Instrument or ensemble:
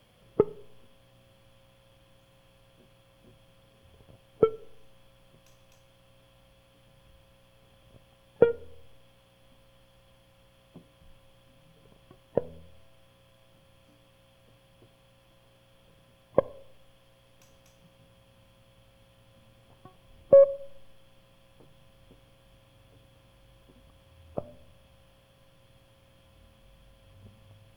electric guitar